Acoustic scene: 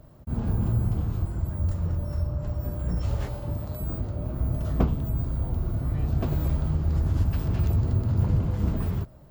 bus